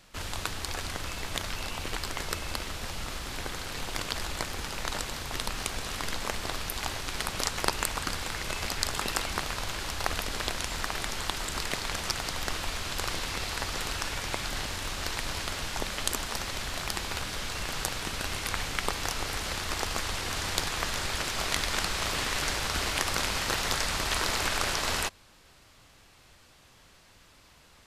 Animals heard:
American Robin